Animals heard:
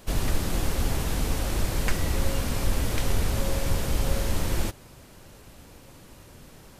Hermit Thrush